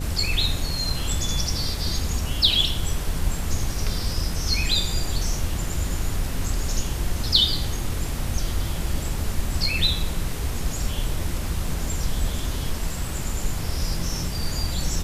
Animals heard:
Black-capped Chickadee, Black-throated Green Warbler, Blue-headed Vireo